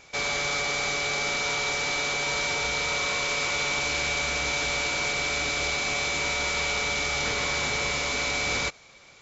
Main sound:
pump